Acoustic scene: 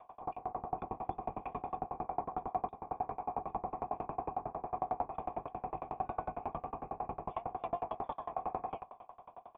car